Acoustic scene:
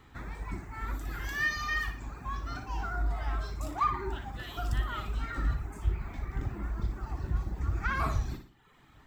park